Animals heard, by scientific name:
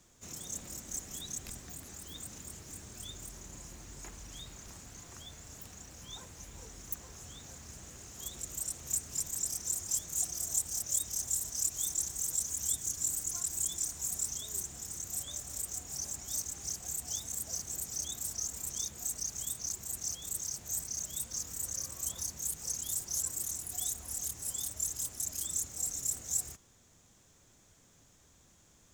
Pholidoptera aptera